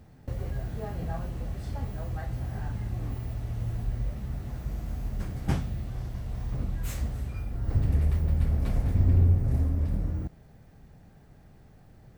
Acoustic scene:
bus